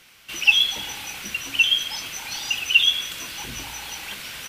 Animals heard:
Ring-necked Dove